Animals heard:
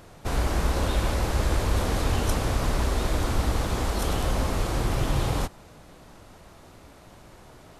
Red-eyed Vireo